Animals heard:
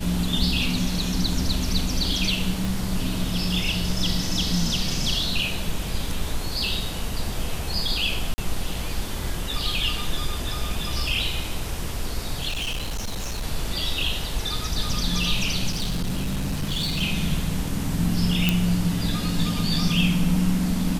Blue Jay, Eastern Wood pewee, Indigo Bunting, Ovenbird, Red-eyed Vireo